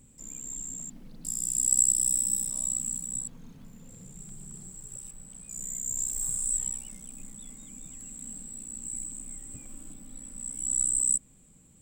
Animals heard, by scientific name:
Pteronemobius heydenii